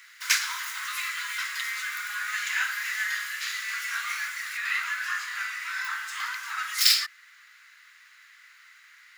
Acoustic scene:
cafe